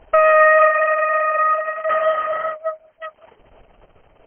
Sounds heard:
wind instrument and woodwind instrument, musical instrument, music